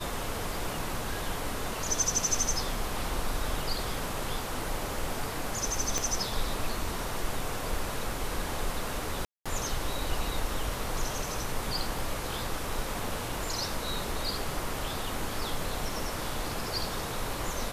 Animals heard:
Dusky Flycatcher, Mountain Chickadee, Mountain Quail